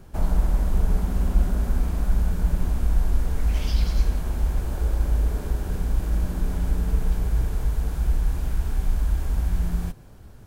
Helicopter flying over a backyard in town, so not much notice before of it coming.
field-recording, plane, helicopter